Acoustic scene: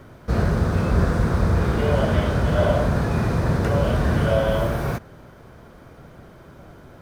subway